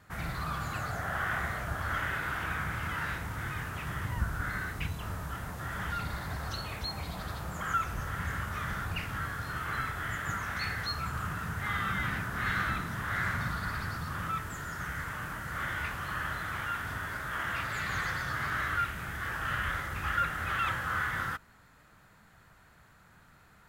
countyside copse ambience
Recorded on a zoom q3 in a small copse near home. lots going on here, birdsong, rooks, road noise and a squirell i think at one point!
ambience, countryside, Field-Recording, woodland